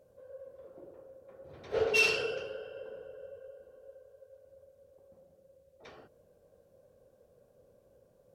contact metal cage opening and closing locks horror sounds mono
This sound effect was recorded with high quality sound equipment and comes from a sound library called Metal Contact which is pack of 136 high quality audio files with a total length of 230 minutes. In this library you'll find different metal sound effects recorded with contact microphone.
clank, effect, closing, gear, tool, horror, opening, close, tools, contact, microphone, sound, mechanical, open, reverb, shake, metal, shaking, impact, metallic